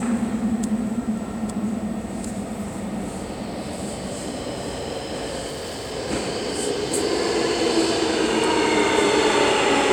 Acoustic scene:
subway station